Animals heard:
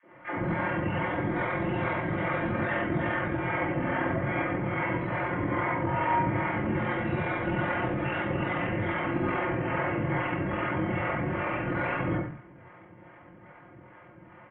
Amazonian Motmot, Black-faced Antthrush, Undulated Tinamou, unidentified bird